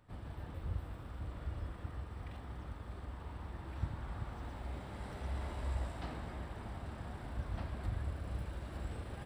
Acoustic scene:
street